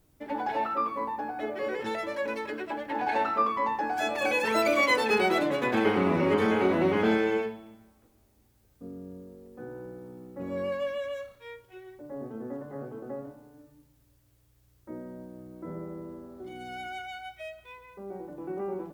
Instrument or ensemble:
accompanied violin